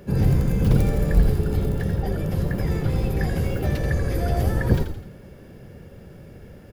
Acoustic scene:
car